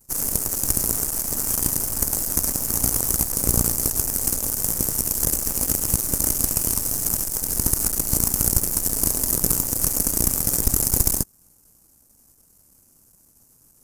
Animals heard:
Hermit Thrush, Red-breasted Nuthatch